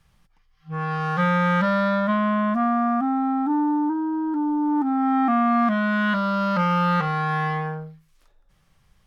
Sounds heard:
wind instrument and woodwind instrument, musical instrument, music